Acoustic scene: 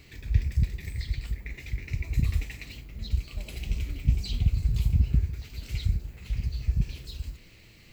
park